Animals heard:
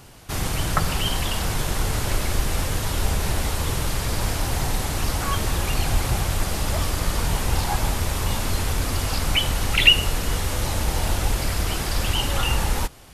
Common Bulbul